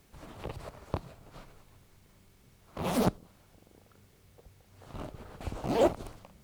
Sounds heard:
zipper (clothing), domestic sounds and home sounds